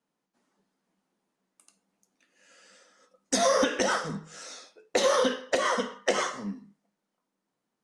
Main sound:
cough